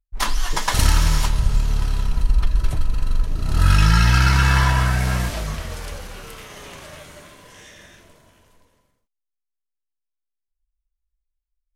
Car Engine Starting.
starting, start, car, motor, engine, ignition, vehicle, drive, automobile